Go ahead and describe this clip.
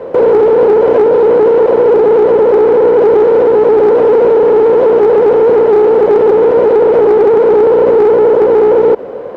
radio circuit bending 1
Noisy sounds recorded from a circuit-bent radio transistor
ciruit-bending, radio